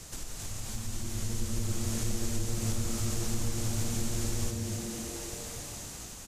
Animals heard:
American Crow